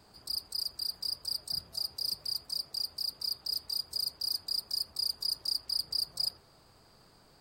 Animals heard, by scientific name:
Gryllus campestris